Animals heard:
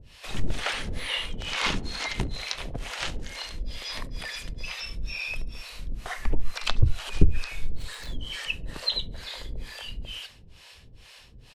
Apapane, Iiwi